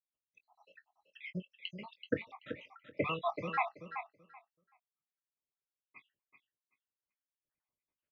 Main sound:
cough